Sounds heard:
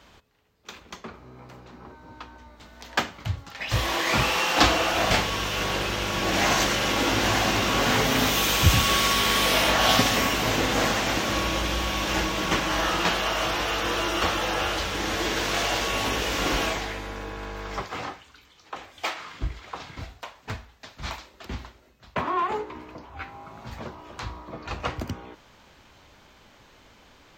coffee machine, footsteps, vacuum cleaner